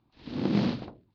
The sound of a microphone being dragged across a glossy poster on top of textured wallpaper.